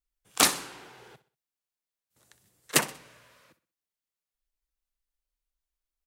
arrow and bow in one
arrow, noise, bow, swoosh